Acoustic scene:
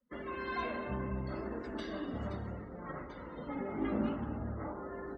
cafe